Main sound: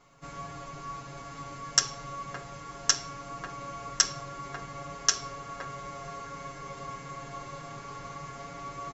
valve